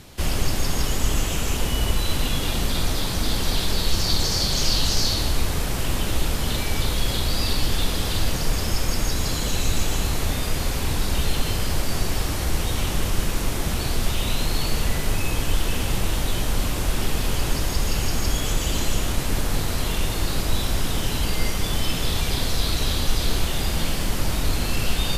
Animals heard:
Blackburnian Warbler, Eastern Wood pewee, Hermit Thrush, Ovenbird, Red-eyed Vireo, Winter Wren